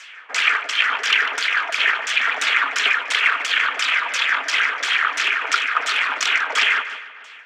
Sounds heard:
stream, water